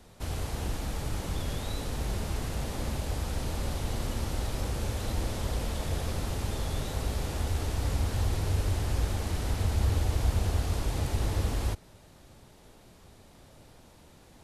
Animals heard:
Eastern Wood-Pewee